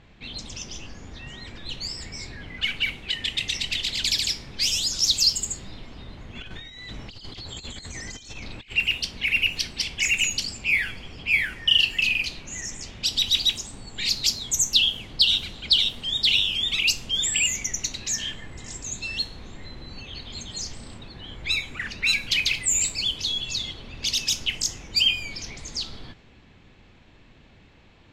140809 FrybgWb Vineyard Evening R
A summer evening in a vineyard by the German town of Freyburg on Unstrut.
The recording abounds with natural background noises (wind in trees, birds, insects) and with distant traffic noise from the town below.
The recorder is located at the top of the vineyard, facing across the valley below.
These are the REAR channels of a 4ch surround recording.
Recording conducted with a Zoom H2, mic's set to 120° dispersion.
vineyard, atmosphere, ambiance, Unstrut, field-recording, ambience, atmo, summer, birds, Freyburg, ambient, surround, nature, rural, 4ch